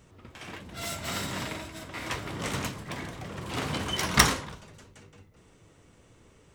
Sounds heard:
slam, door, domestic sounds and home sounds